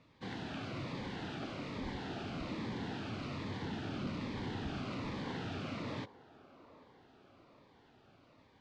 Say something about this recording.
San Simeon Beach at Midnight 2
Taken at the Pacific ocean shore.